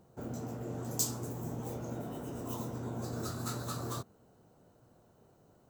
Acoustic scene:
restroom